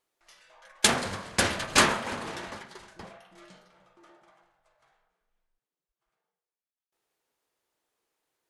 COKE CANS DISPOSAL C617 011
There were about twenty coke cans, four plastic cups, a garbage pail and an empty Culligan water bottle. These were arranged in various configurations and then kicked, dropped, smashed, crushed or otherwise mutilated. The sources were recorded with four Josephson microphones — two C42s and two C617s — directly to Pro Tools through NPNG preamps. Final edits were performed in Cool Edit Pro. The C42s are directional and these recordings have been left 'as is'. However most of the omnidirectional C617 tracks have been slowed down to half speed to give a much bigger sound. Recorded by Zach Greenhorn and Reid Andreae at Pulsworks Audio Arts.
bottle, dispose, can, metal, empty, destroy, cup, garbage, plastic, crush, half, speed, drop, bin, metallic, c42, crash, pail, coke, hit, thud, c617, chaos, container, npng, destruction, josephson, rubbish, impact, smash